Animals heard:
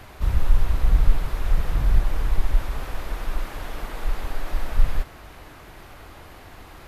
American Pipit